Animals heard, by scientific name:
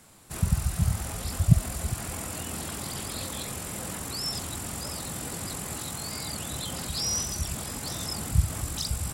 Tettigettalna josei